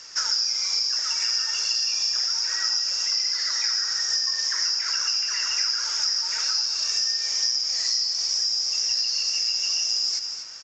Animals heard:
Black-faced Antthrush, Gray Antbird, Hauxwell's Thrush, Little Tinamou, Thrush-like Wren